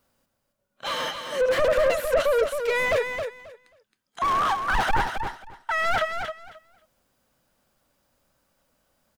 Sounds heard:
crying and sobbing, human voice